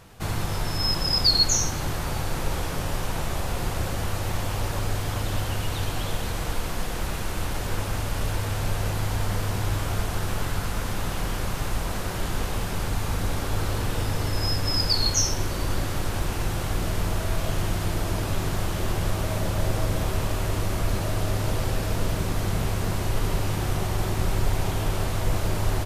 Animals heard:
Black-throated Green Warbler, Purple Finch